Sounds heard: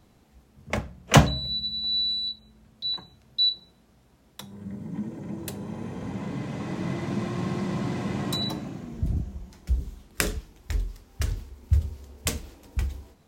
footsteps